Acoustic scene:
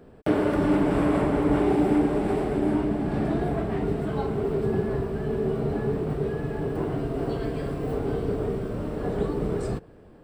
subway